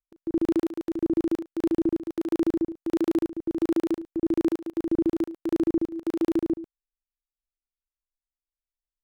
A volume oscillation.